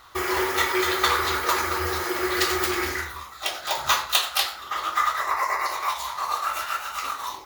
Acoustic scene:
restroom